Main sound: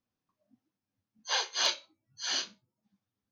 sniff